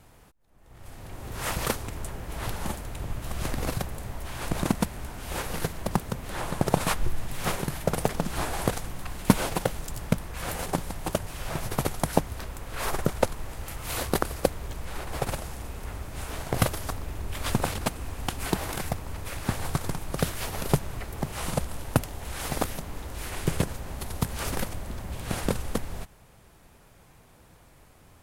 Walking in snow